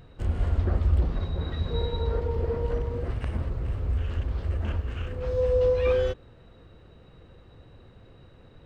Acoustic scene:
bus